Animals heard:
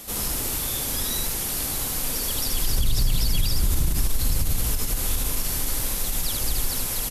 Eurasian Skylark, Hawaii Amakihi